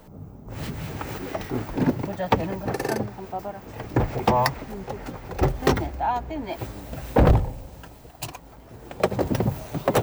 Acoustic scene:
car